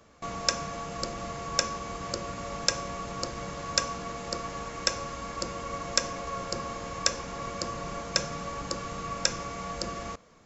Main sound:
valve